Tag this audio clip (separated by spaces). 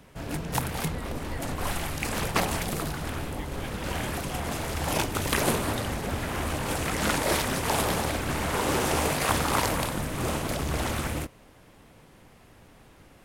ambient city field-recording